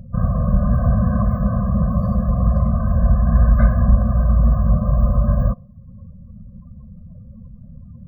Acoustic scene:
residential area